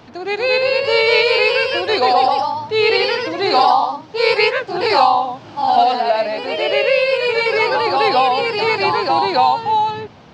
A whistle of a song i want to find
sample, sound, pattern, Whistle